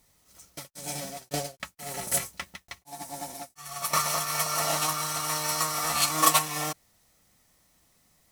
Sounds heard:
insect, wild animals, animal